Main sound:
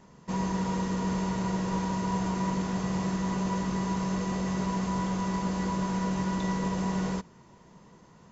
pump